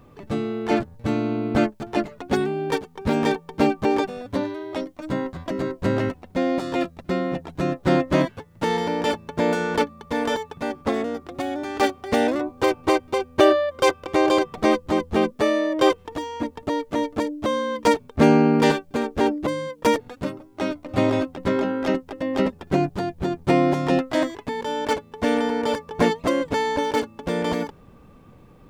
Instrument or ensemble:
acoustic guitar